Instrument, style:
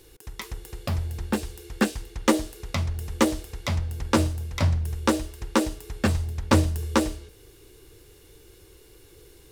drum kit, punk